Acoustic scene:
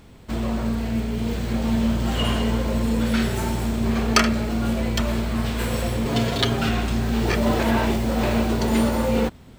restaurant